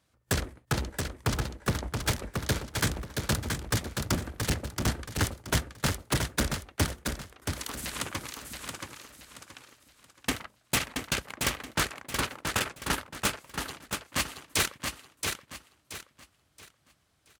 Paper-covered Cardboard Impacts
Recording of me punching paper taped to a cardboard box full of VHS tapes in plastic shells, using a TASCAM DR-05X. Silences between hits removed in Audacity, used as sweetener for piñata impacts
You're welcome to share links to your work featuring this sound in the comment section.
While I appreciate and encourage you to credit this account in your work, it's not necessary.
cardboard, foley, hit, impact, paper, pinata, punch, thud